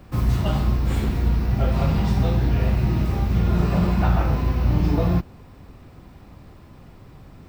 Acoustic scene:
cafe